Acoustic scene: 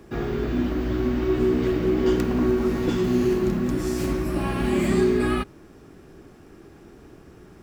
cafe